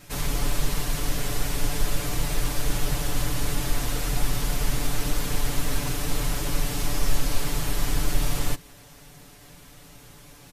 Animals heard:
Magnolia Warbler